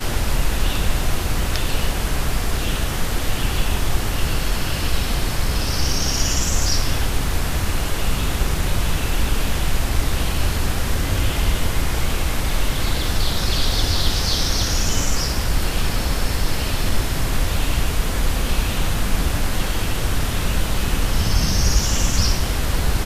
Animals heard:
Northern Parula, Ovenbird, Pine Warbler, Red-eyed Vireo